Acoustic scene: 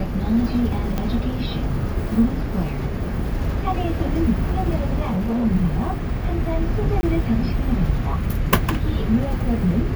bus